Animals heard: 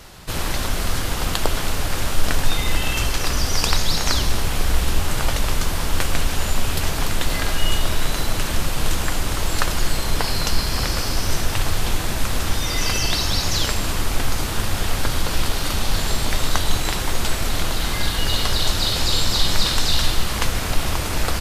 Black-throated Blue Warbler, Blackburnian Warbler, Cedar Waxwing, Chestnut-sided Warbler, Eastern Wood pewee, Ovenbird, Wood Thrush